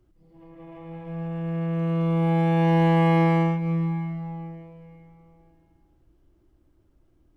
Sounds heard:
bowed string instrument, musical instrument, music